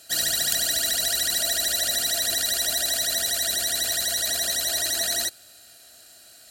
I left a metal water bottle in my car and the water inside froze. When it began to thaw, it made some sounds that you hear in this recording. Recorded with an AT4021 mic into an Apogee Duet.
air, blip, bubbles, cold, ice, squeak